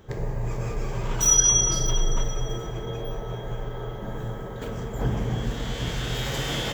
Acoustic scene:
elevator